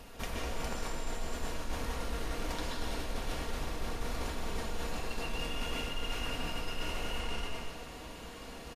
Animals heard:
Golden-crowned Kinglet, Northern Flicker